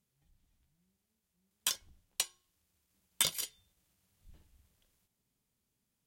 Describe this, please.
Union Sword Pull Away 2
Crappy Replica of a Civil War Union cavalry sword. All of these are rough around the edges, but the meat of the sound is clear, and should be easy enough to work with.
Pull-Away, Weapon, Lock, Civil-War, Sword, Action